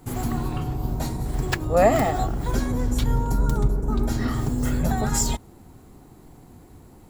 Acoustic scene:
car